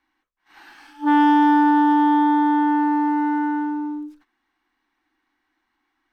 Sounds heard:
wind instrument and woodwind instrument, musical instrument, music